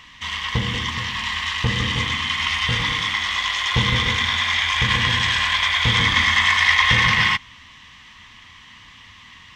The year is 2122. You are hiding behind the winter jackets in a wardrobe while a hostile robocop is sniffing just on outside. You were paniced, but luckily the enemy passed.